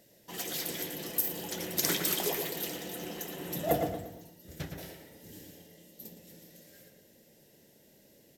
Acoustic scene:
restroom